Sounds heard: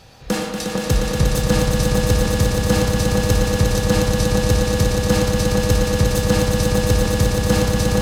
drum, drum kit, percussion, musical instrument, music